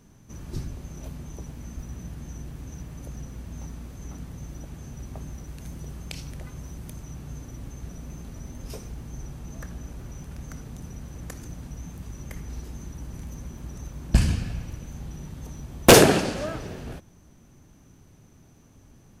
raw cheesyfireworks
Fireworks recorded with Olympus DS-40 on New Year's eve 2009.